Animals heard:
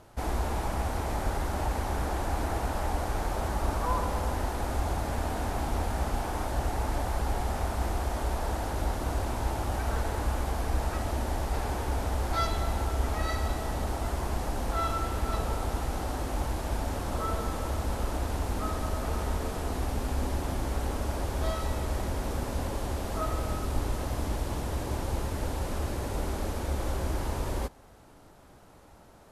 Canada Goose